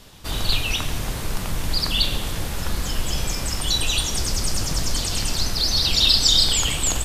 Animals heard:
Black-and-white Warbler, Mourning Warbler, Red-eyed Vireo, Tennessee Warbler, Yellow-rumped Warbler